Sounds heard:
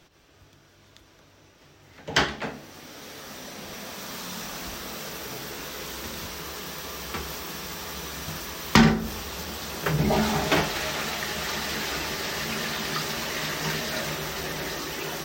door open close, running water, toilet flushing